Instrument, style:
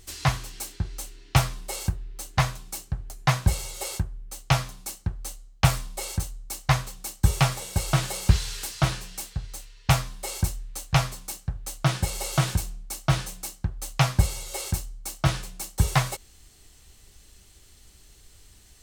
drum kit, rock